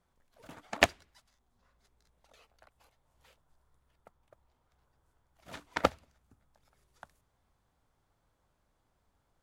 Skate jump on grass 4
Long board stake, hard wheels. Recorded with a Rode NT4 on a SoundDevices 702
grass, long-board, skate, jump